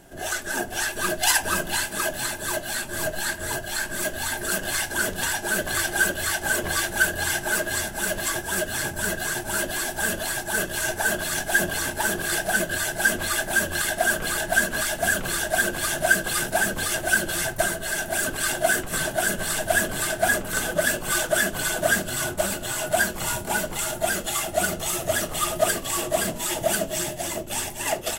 Sawing metal with a hacksaw.
The record was not edited in soft.